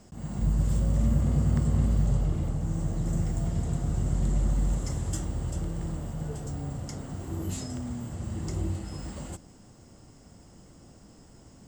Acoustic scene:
bus